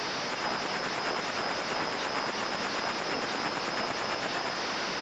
Thailand jungle night crickets +water knocks boat hull1
Thailand jungle night crickets +water knocks boat hull
water, night, boat, field-recording, crickets, Thailand